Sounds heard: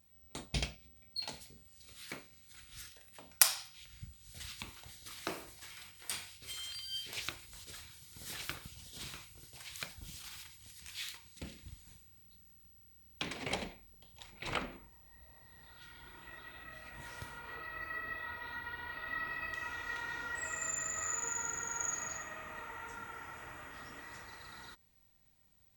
door open close, footsteps, light switch, window open close